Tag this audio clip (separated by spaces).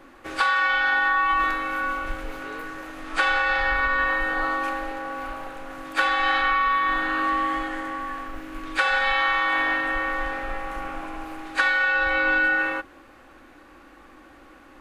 ring bells church twelve